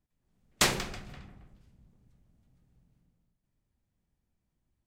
Metal Impact 1
The sound of kicking the wall inside a small metal shed.
Recorded using the Zoom H6 XY module.